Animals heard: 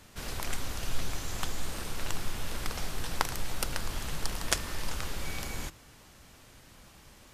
Blackburnian Warbler, Hermit Thrush, Northern Parula